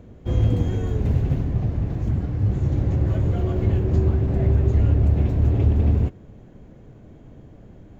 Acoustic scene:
bus